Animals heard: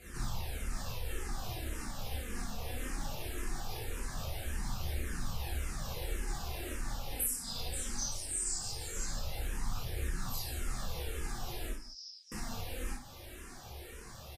Red Squirrel